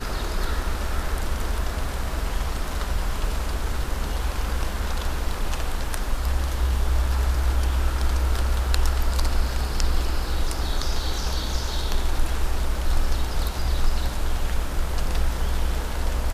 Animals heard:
Ovenbird, Pine Warbler